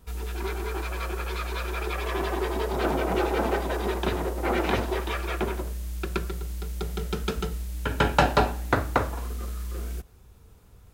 abyss ambience2
Me Scratching A Knife! But It’s In Kid’s Bedroom I Grabbed The Knife In The Kitchen
Abyss, Ambience, Dark, Darkness, Horror, Outer-Space, Pads, Scary